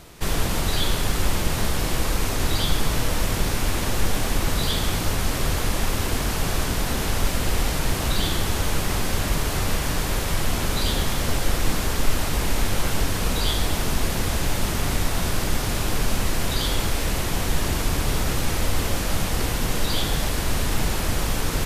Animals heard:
Yellow-bellied Flycatcher